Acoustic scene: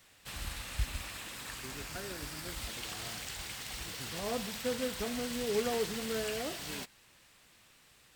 park